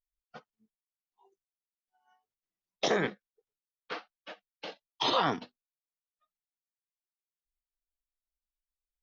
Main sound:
cough